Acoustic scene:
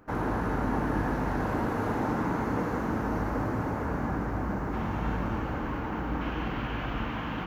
street